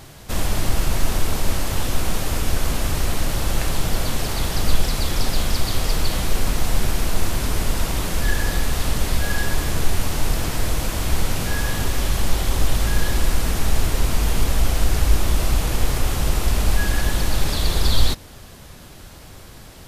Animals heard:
Blue Jay, Ovenbird